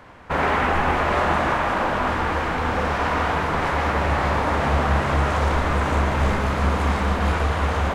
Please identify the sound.
Night time Highway
recording of a highway during the evening
cars, field, h4n, recording, zoom